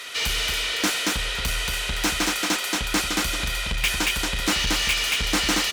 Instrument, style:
drum kit, rock